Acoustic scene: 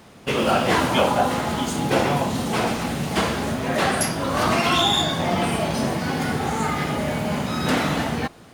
crowded indoor